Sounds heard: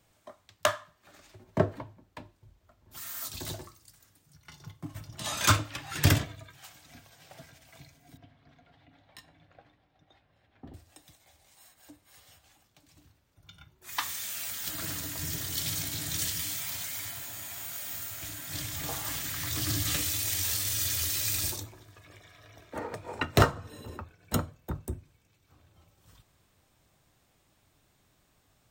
cutlery dishes, running water